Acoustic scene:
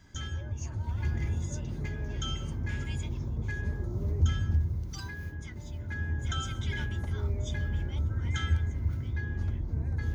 car